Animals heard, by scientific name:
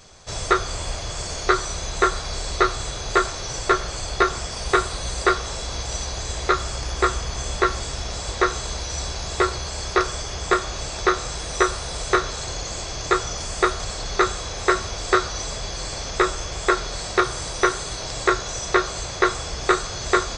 Boana faber